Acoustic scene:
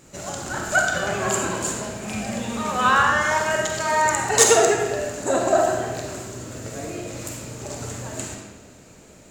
park